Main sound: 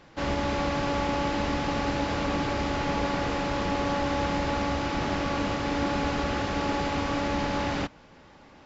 fan